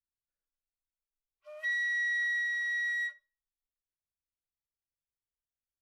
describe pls
Flute - Asharp5 - bad-attack
Part of the Good-sounds dataset of monophonic instrumental sounds.
instrument::flute
note::Asharp
octave::5
midi note::70
good-sounds-id::3093
Intentionally played as an example of bad-attack